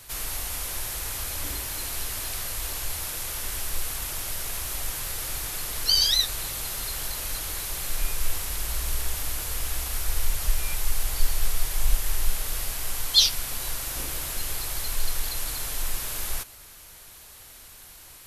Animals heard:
Hawaii Amakihi